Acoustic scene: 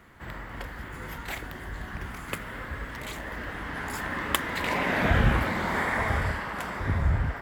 residential area